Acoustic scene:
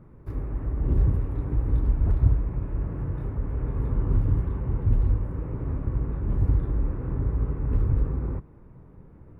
car